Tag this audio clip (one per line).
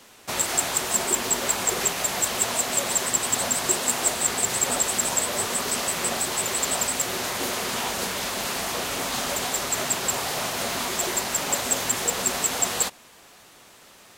crickets
night
field-recording
summer
insects
ambient
river
nature
stream
ambience